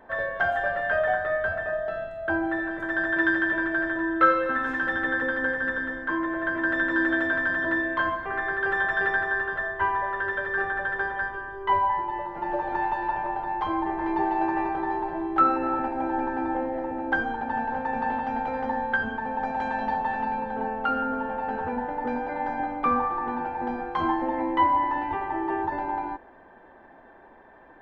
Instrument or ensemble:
solo piano